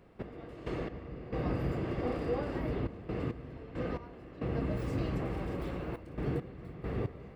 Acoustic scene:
subway